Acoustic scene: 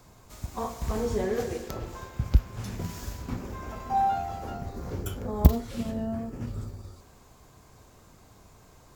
elevator